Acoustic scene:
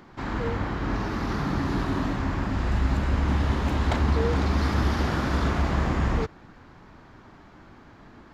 street